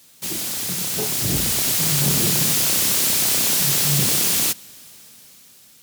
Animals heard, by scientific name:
Pteronemobius lineolatus